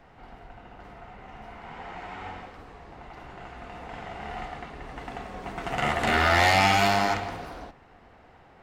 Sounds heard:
engine